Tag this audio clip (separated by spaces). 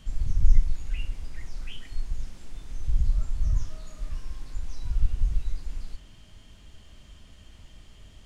ambiance ambient birds falls field-recording forest mountain nature river sipi stream uganda water waterfall